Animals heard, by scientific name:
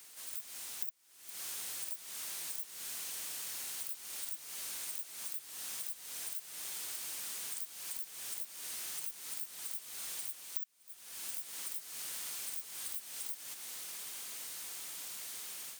Poecilimon zimmeri